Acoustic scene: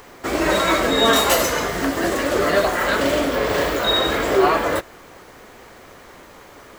subway station